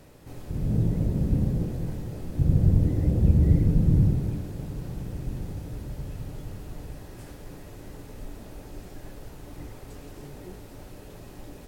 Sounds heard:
thunder, rain, water, thunderstorm